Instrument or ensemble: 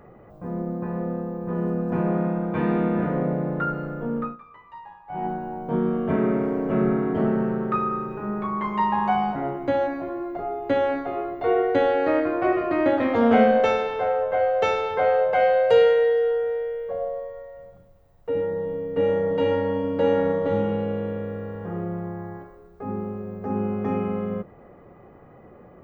solo piano